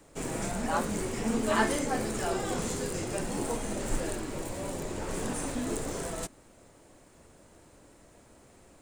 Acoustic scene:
crowded indoor